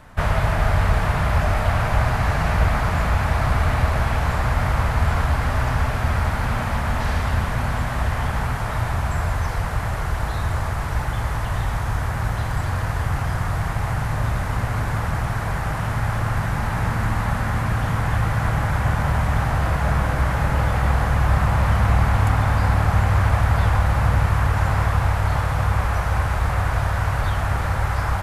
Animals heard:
Gray Catbird